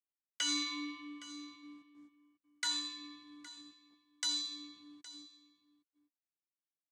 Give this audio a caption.
Striking a Water Bottle
Hitting a half-full insulated Klean Kanteen water bottle with various objects. First short set with my fingertip, second set with the side of my varnished tin Starbucks coffee mug and the third set with the side of a standard 3/8" plastic Sharpie marker.
According to my synth, this is extremely close to, if not spot-on with a D-natural (294 Hz).
aluminum, beat, bottle, container, d-natural, perc, plastic, resonance, resonating, strike, water